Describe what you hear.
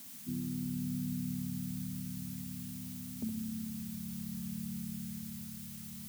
Creepy bell music #1
Amb, Ambiance, Ambience, Ambient, Atmosphere, bell, Creepy, Dark, Drone, Eerie, Environment, Fantasy, ghost, Horror, melodic, Piano, sad, Scary, Sound-Design, spirit, Spooky, Strange